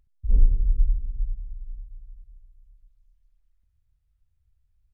something like a drum with air effect